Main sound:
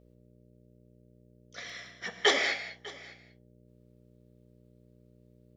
sneeze